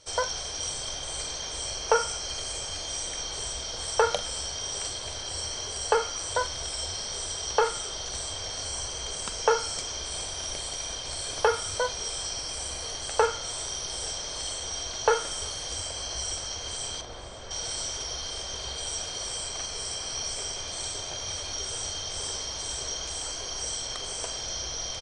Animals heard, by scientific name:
Boana faber